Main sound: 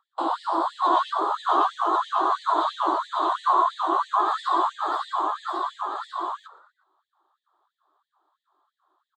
singing